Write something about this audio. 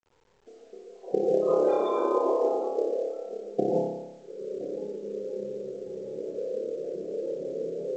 Getting ice from the ice maker at the fridge